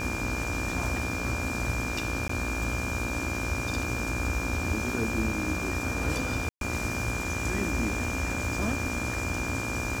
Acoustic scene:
crowded indoor